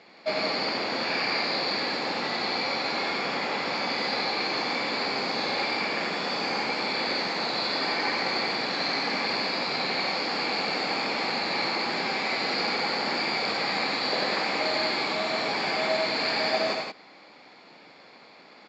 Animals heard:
Amazonian Pygmy-Owl, Tawny-bellied Screech-Owl